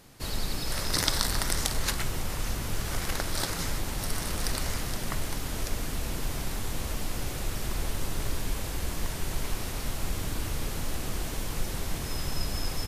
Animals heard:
Black-throated Blue Warbler, Black-throated Green Warbler